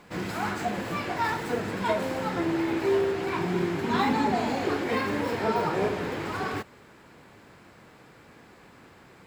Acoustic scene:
subway station